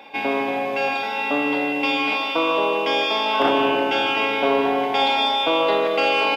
- take up a part of guitar piece
- generate a Pluck
- change the tempo
- change the height
- change the speed
- repeat
- select a part for insert a other pist
- change the gain
- change the height
- blend a overture
- blend a closing
- normalize